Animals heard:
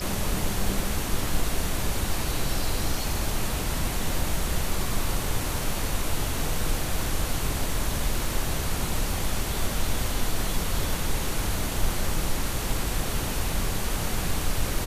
Black-throated Blue Warbler